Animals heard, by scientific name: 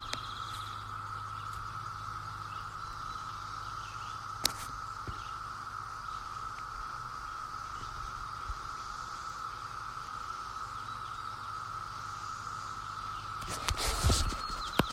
Magicicada septendecula